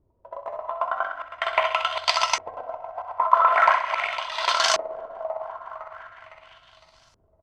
short sample of playing guirro
ethno, short, guirro